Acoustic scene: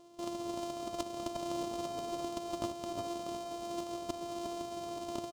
park